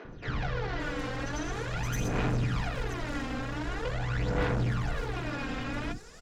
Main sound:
slide rail